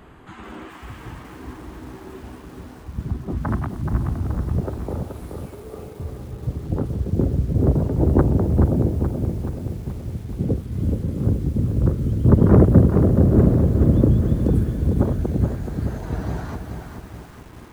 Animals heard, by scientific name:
Yoyetta celis